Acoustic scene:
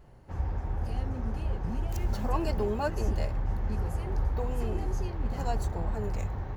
car